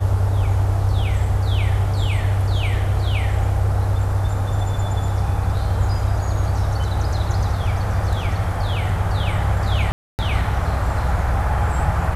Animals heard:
Northern Cardinal, Ovenbird, Song Sparrow